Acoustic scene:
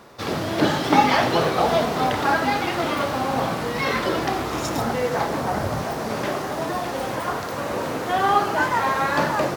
park